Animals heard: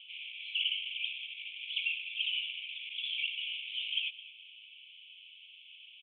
Red-eyed Vireo